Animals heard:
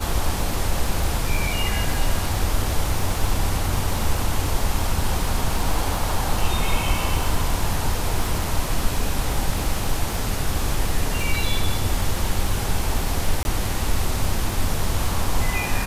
Wood Thrush